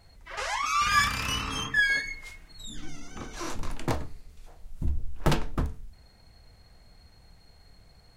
squeaky door with closing and opening
this is the sounds of a door that needs to be oiled at my house, it is a combo of the door opening slowly, clicking, closed and the actual erie tone.
click, door, erie, high, long, natural, pitch, scary, sustain